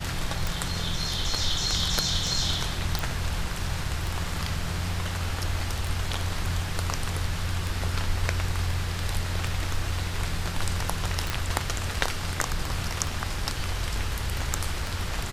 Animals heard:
Ovenbird